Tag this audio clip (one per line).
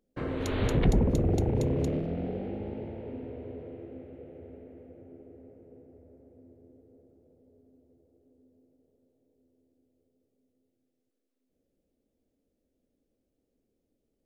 machine
on-off
artificial
fx
off
science-fiction
sfx
turn
sci-fi